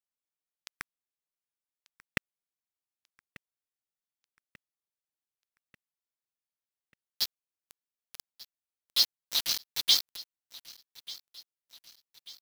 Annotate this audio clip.
Great Shearwater (Puffinus gravis) seabird calls
The Great Shearwater (Puffinus gravis) is a seabird typical of the island of La Gomera, Canary Islands, Spain. This recording of their signature "owa-owa" call was recorded in Playa Santiago on La Gomera in March 2017 with a ZOOM H2 recorder.